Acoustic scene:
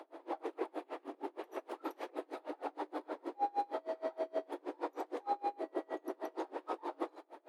bus